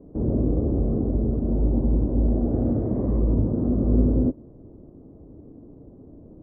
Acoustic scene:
street